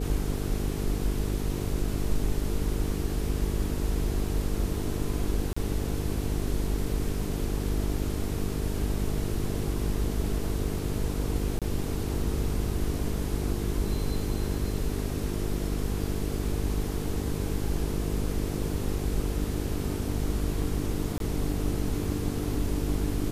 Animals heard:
White-throated Sparrow